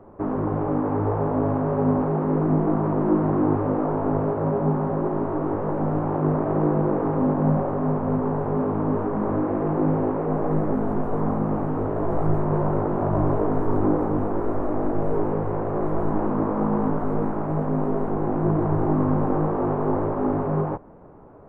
An ambient sound from the Sokobanned project.